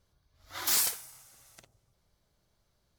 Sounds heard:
fireworks, explosion